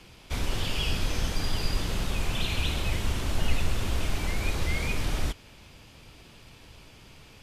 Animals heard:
Black-throated Green Warbler, Red-eyed Vireo, Tufted Titmouse